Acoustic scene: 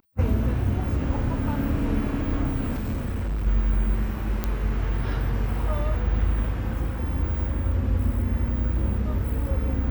bus